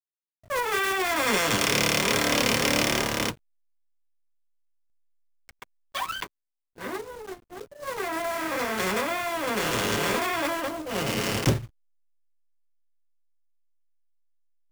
Door-Wooden-Squeak-0010
This is the sound of a common household door squeaking as it is being opened or closed.
This file has been normalized and most of the background noise removed. No other processing has been done.
Squeak, Creak, Door, Groan, Wooden